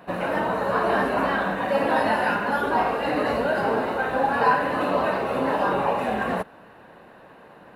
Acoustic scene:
cafe